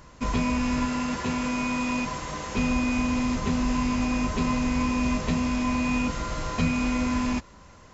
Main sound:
slide rail